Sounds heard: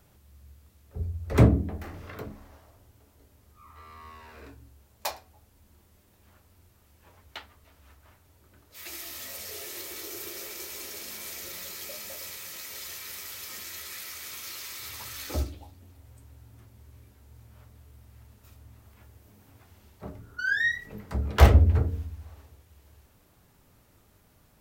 door open close, footsteps, light switch, running water